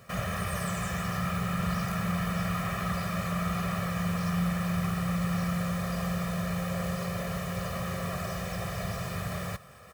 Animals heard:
Yellow Warbler